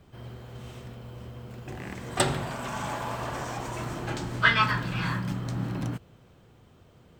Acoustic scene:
elevator